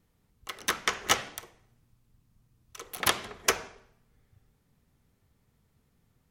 Oldfashioned doorlock locked, unlocked. H4n with Rode mic.
click, household